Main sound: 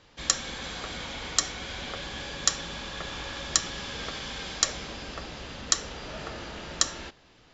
valve